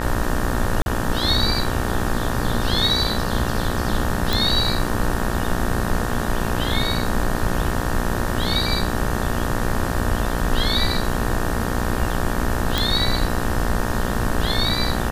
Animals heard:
Hermit Thrush, Ovenbird, Red-eyed Vireo